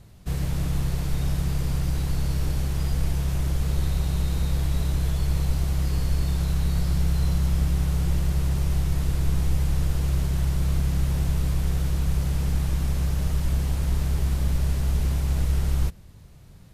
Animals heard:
Winter Wren